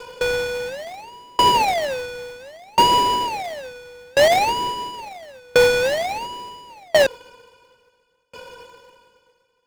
22 SIREN 8VA
22, 8va, free, mills, mojo-mills, mono, phone, ring, ring-tone, siren, tone